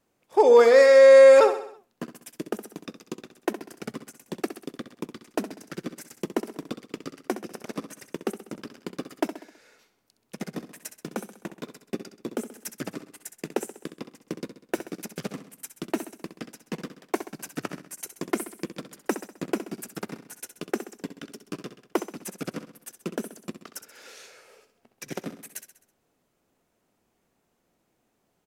Some fast drum beatboxing beats for looping or whatnot - all done with my vocals, no processing.
Percussion, male, looping, drum, hiphop, chanting, bass, wellllll, beatboxing, well, beat, tribalchant, beatbox, snare, detroit, highhat, loop, tribal